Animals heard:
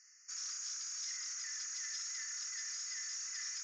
Buff-breasted Wren, Goeldi's Antbird, Gray-fronted Dove, Plumbeous Pigeon